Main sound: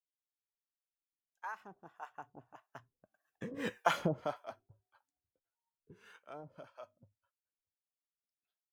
laughter